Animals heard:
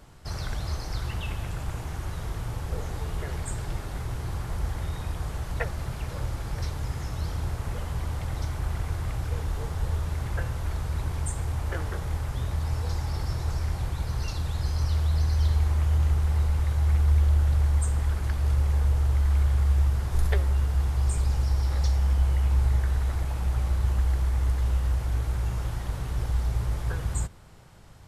Common Yellowthroat, Gray Catbird, unidentified bird